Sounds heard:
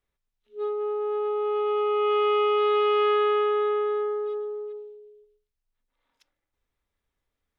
wind instrument and woodwind instrument, musical instrument, music